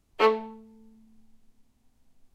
violin spiccato A2
spiccato, violin